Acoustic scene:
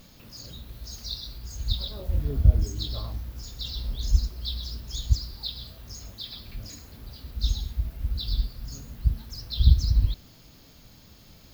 park